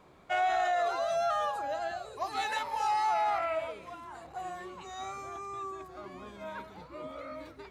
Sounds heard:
cheering, human group actions